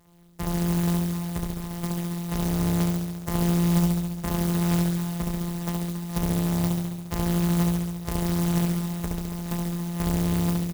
Angus Lejeune Theme
A simple theme in a AC DC style. Made with Ableton live 9, guitar Rig and a Roland R8 Drum machine.